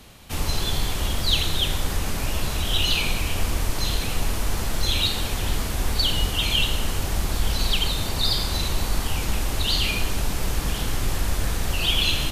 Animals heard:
American Robin, Blue-headed Vireo, Red-eyed Vireo